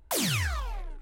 Laser Shot Big 3
Clasic Laser/Raygun shot. Big gun/laser.
action, big, classic, laser, retro, shooting, shot, spaceship, videogame